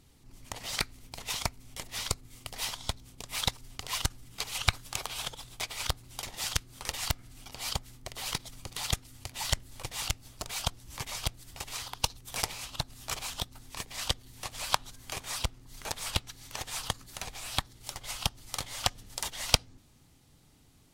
Flipping Through a Deck of Cards
flipping through a deck of playing cards one by one
cards, playing-cards